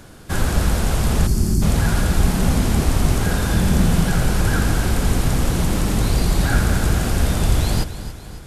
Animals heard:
American Crow, Eastern Phoebe